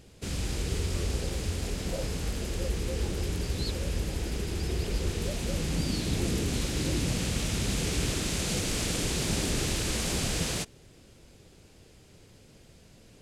This is the recording of an empty field surrounded by forests.
Recorded with Sound Devices 302 + 2x Primo EM172 Omnidirectional mics. This recording is perfectly looped
ambience, birds, calm, field, nature